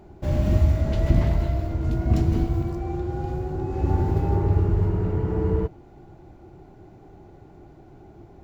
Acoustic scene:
bus